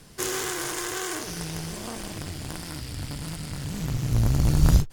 Balloon Deflate Short 4
Recorded as part of a collection of sounds created by manipulating a balloon.
Balloon, Short, Deflate, Fart, Flap